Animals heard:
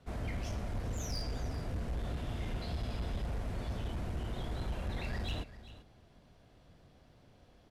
Gray Catbird, Red-winged Blackbird